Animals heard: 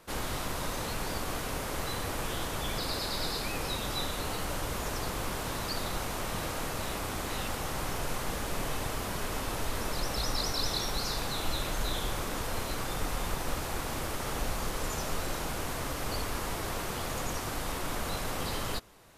Fox Sparrow, Green-tailed Towhee, MacGillivray's Warbler, Mountain Chickadee, Red-breasted Nuthatch